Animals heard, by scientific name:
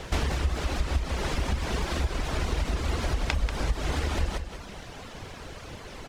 Chorthippus acroleucus